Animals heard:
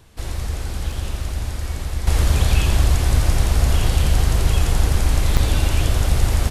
Red-eyed Vireo